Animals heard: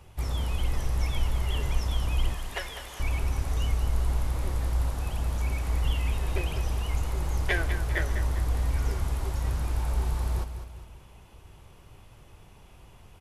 American Robin, Northern Cardinal